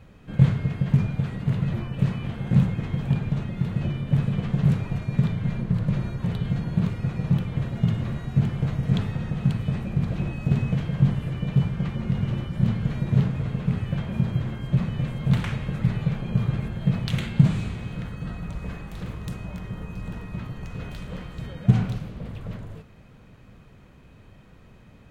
Musicians playing a traditional Scot tune with drums bagpipes, etc at The Mound, Edinburgh. Soundman OKM > Sony MD > iRiver H120
summer, street-musicians, field-recording, ambiance